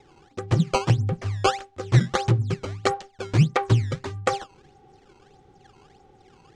dholak indian sound
85bpm, loop, dholak